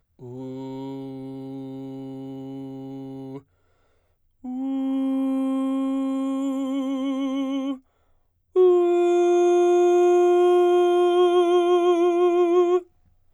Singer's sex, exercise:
male, long tones